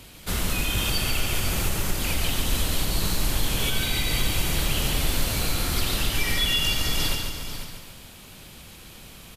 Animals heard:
Eastern Wood pewee, Ovenbird, Pine Warbler, Red-eyed Vireo, Wood Thrush